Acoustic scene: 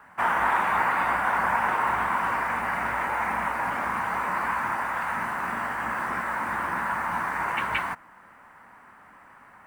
street